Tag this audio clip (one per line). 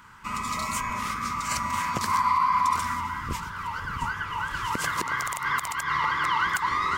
clicks
drone
sculpture
siren
steel
strings
traffic
vibration
wind